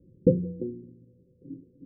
Noise on the guitar track just before recording.
I copied this noise before cut it on the track.
Stack: Stratocaster with Seymour Duncan humbucker sensor -> M-Audio FastTrack Ultra 8R -> Digital recorder.
Mono